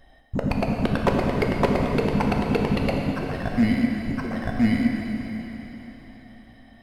Loveing the Glitches
bending, circuit-bent, coleco, core, experimental, glitch, just-plain-mental, murderbreak, rythmic-distortion